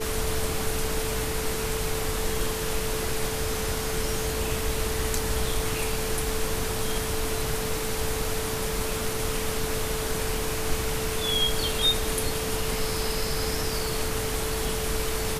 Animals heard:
Hermit Thrush, Hermit Warbler, Orange-crowned Warbler